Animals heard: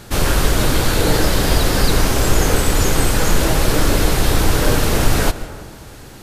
Black-throated Blue Warbler, Blackburnian Warbler